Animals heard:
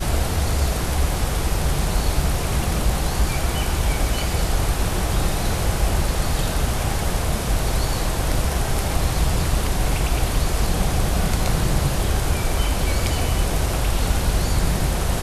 unidentified bird